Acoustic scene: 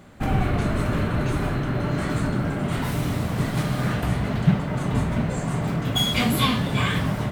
bus